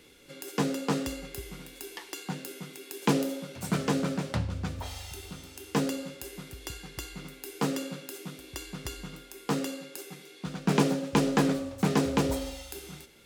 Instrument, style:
drum kit, afrocuban